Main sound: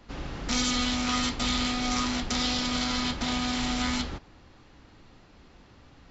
slide rail